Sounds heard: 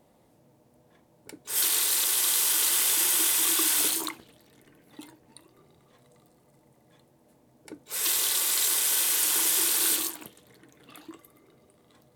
water tap and faucet, domestic sounds and home sounds